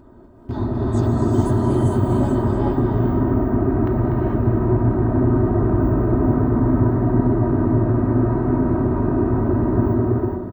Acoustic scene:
car